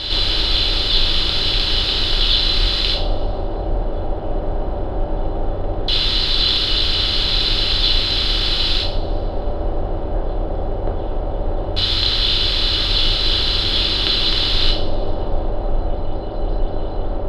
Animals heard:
Erckel's Francolin, Hawaii Amakihi